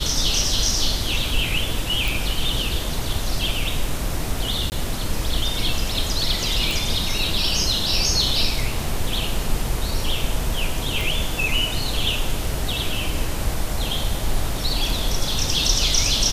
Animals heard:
Common Yellowthroat, Eastern Wood pewee, Ovenbird, Red-eyed Vireo, Scarlet Tanager